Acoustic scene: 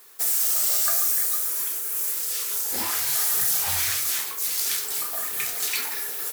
restroom